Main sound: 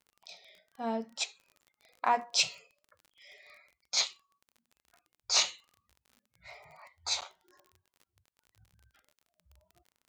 sneeze